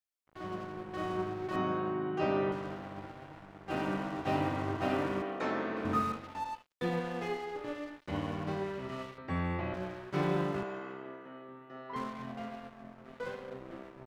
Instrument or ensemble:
solo piano